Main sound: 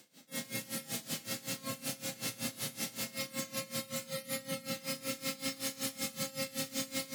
vacuum cleaner